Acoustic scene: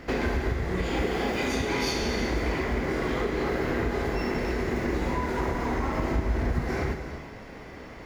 subway station